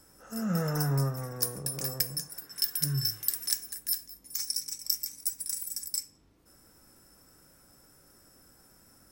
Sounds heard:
keychain